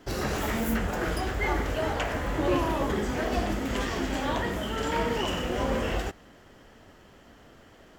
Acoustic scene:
crowded indoor